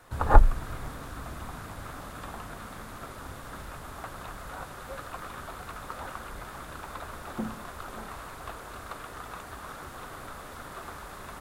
This was recorded in a thunderstorm by my MP3 player into a small bag during lightning flashes and thunder. (location: Pécel, east side of Budapest, Hungary). (Original version)
lightning, storm, thunder